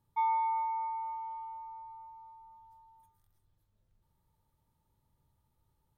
A large Belgian Beer goblet favoured for gin and tonic chez moi. Recorded in mono with an AKG 414, Fredenstein mic amp, RME Fireface interface into Pro Tools
alcohol, aperitif, cheers, gin-and-tonic, glass